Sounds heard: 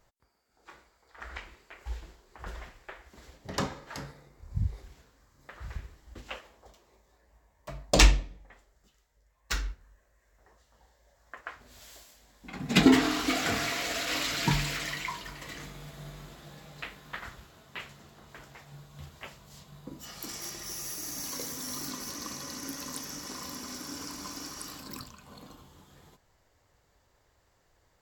door open close, footsteps, light switch, running water, toilet flushing